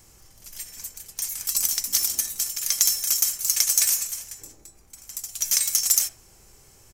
Shaking Metal Cutlery Holder
A metal thing with cutlery hanging from it. I shake it. Huzzah!
Recorded with Zoom H2. Edited with Audacity.